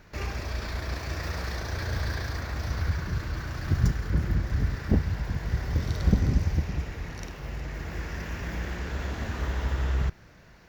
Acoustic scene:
street